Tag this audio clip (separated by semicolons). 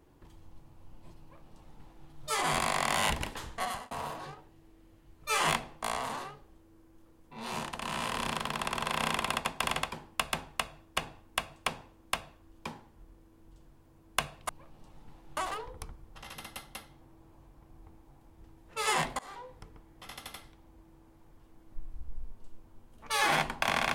open; squeaky; closed; opening; door; closing; wooden; close; wood